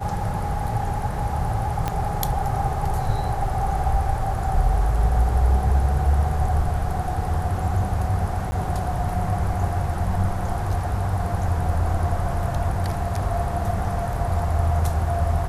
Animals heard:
Common Grackle